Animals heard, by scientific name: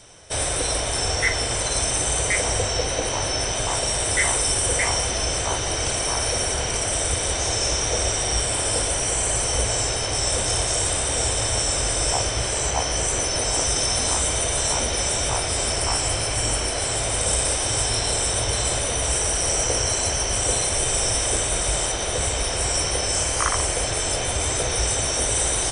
Dendropsophus elegans, Phyllomedusa distincta